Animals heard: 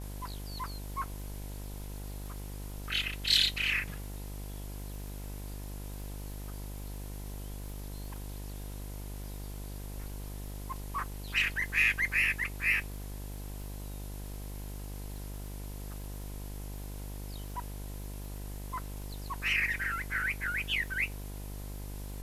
Chinese Hwamei, Eurasian Skylark